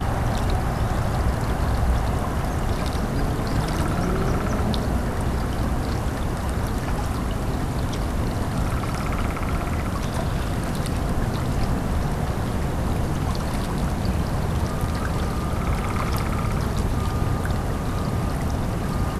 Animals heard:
Downy Woodpecker